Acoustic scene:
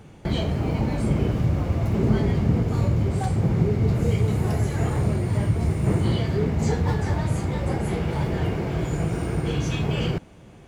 subway